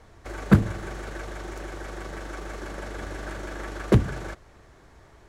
Mercedes Benz 200 D, taxi approaches, stops, passenger leaves, taxi leaves // Mercedes Benz 200 D taksi lähestyy, pysähtyy, matkustaja poistuu, taksi lähtee
Mercedes Benz 200 D, mersu. Lähestyy, pysähtyy, tyhjäkäyntiä, matkustaja jää kyydistä, auton ovet, auto lähtee ja etääntyy.
Paikka/Place: Suomi / Finland / Vihti
Aika/Date: 1985
auto, car, diesel, diesel-auto, field-recording, finnish-broadcasting-company, Mecedes-Benz, taksi, taxi